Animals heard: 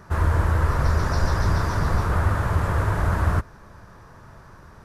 Swamp Sparrow